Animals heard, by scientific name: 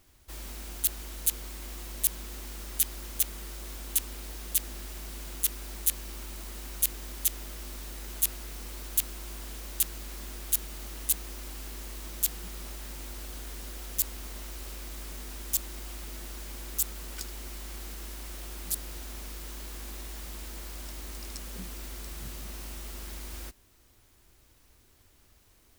Yersinella raymondii